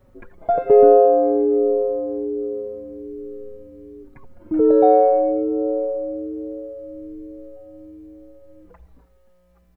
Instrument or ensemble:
electric guitar